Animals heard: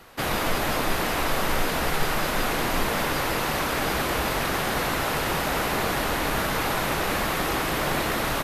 American Pipit